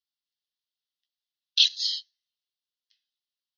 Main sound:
sneeze